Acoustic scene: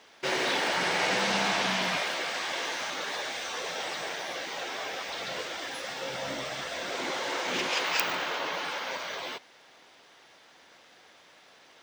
park